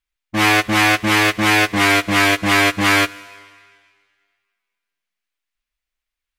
DnB&Dubstep 011
DnB & Dubstep Samples